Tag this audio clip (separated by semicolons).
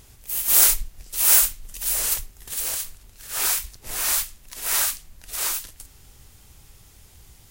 cleaning; falling; sweep; sweeping; broom